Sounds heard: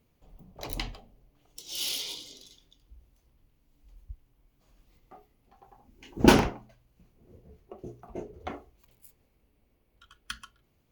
keyboard typing, window open close